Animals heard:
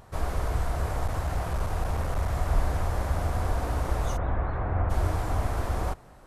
American Robin